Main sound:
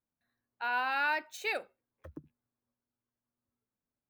sneeze